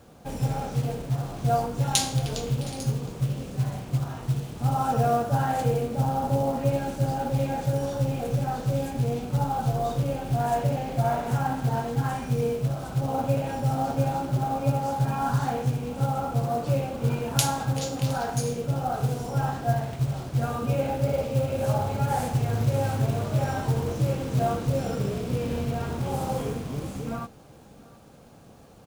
Taiwan Taipei temple
temple, Asia, Taipei, Taiwan